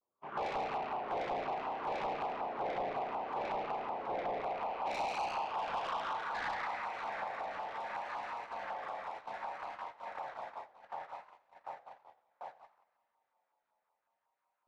long delayed hit
reggae, delay, send, dub, return, echo, 20-seconds